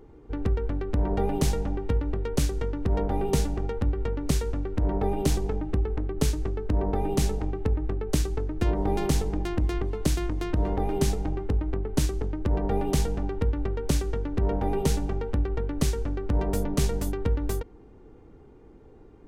Axon 02 - Techno track loop
Synths : Ableton live,Silenth1,Kontakt,BIGROOMKIXSYNTH V1-1,bizunevst,shuniji.